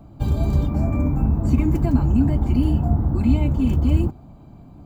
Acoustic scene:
car